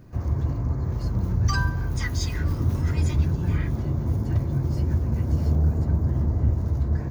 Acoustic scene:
car